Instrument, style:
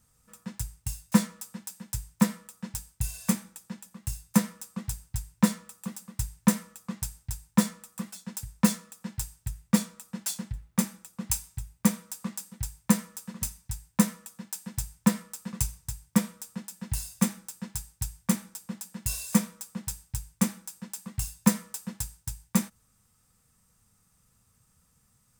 drum kit, funk